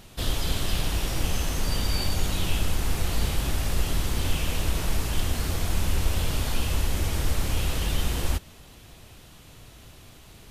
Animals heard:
Black-throated Green Warbler, Ovenbird, Red-eyed Vireo